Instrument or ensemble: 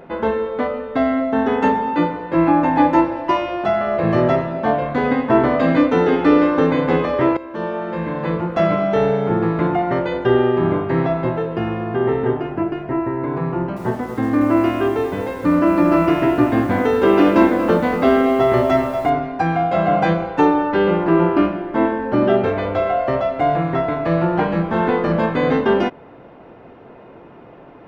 solo piano